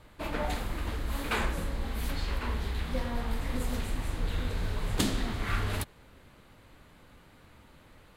Maida Vale - Bike Bell by Church